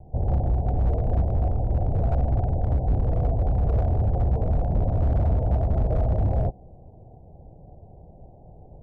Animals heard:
Canada Goose